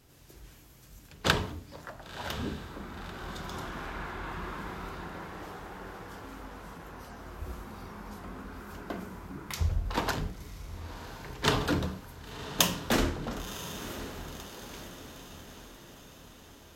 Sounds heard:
window open close